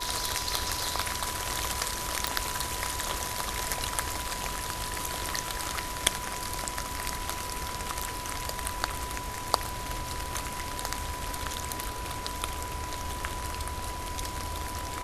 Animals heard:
Ovenbird